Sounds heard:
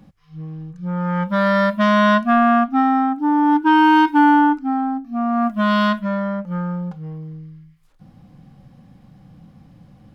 wind instrument and woodwind instrument, musical instrument, music